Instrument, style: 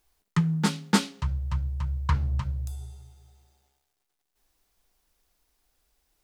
drum kit, soul